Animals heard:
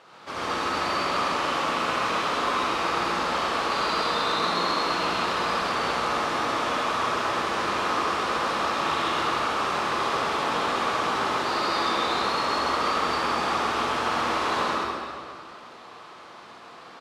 Black-throated Green Warbler, Eastern Wood pewee, Winter Wren